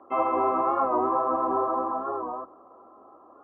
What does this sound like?
Angel chorus1
artificial, game, fx, fantasy, science-fiction